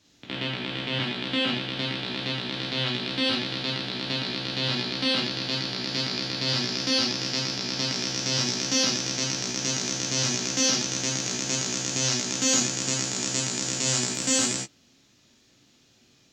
TB303 Made with Acid machine 130BPM